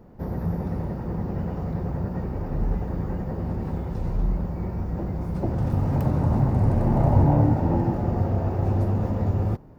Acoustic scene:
bus